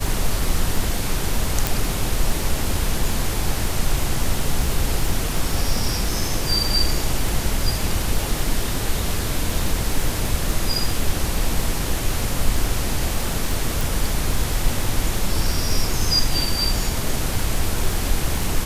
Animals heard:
Black-throated Green Warbler